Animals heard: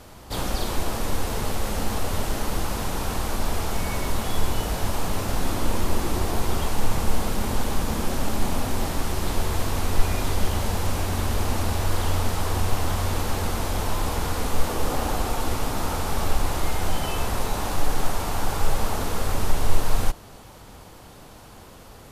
Hermit Thrush, Ovenbird